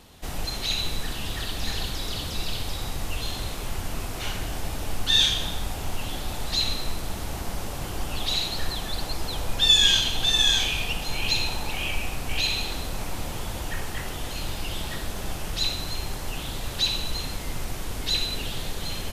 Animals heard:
American Robin, Blue Jay, Common Yellowthroat, Great Crested Flycatcher, Ovenbird, Red-eyed Vireo